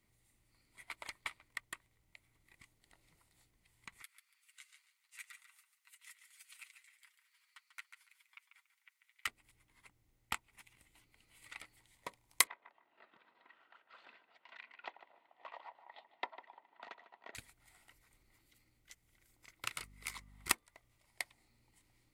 CassettePlayer-RWD-FWD-STOP
This is a whole string of sounds involving a handheld cassette player, including removing the cassette from the case, rewinding, fast-forwarding, stopping, and playing. This is meant to be a wide range of sounds that you can edit and pull out just what you need.